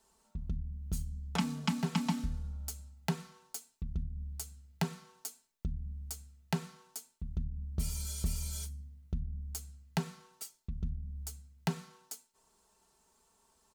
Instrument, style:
drum kit, hiphop